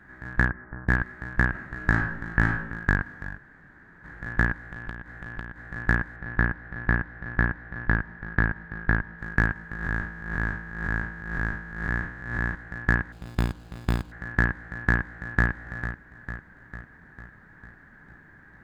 This is the intro-bassline that you need, if you wanna create or mix the electro-track "Happy Siren". This bassline fits to the next two Synths!!!
minimal, synth, bpm, electro-house, delay, 120, electro, bassline, house